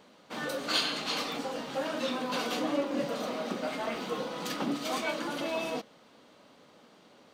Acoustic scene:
cafe